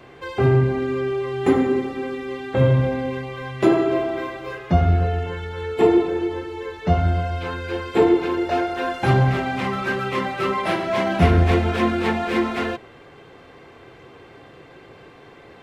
Happy Background Music Orchestra (Loop)
Genre: Happy, Orchestra
Just another orchestra experiment
background, happy, loop, music, orchestra, string, woodwinds